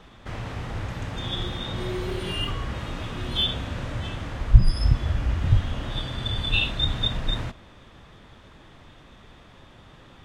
Ext Mumbai City Traffic Ambience
Recording of afternoon traffic in Mumbai city. Recorded from a building balcony 20 storeys high.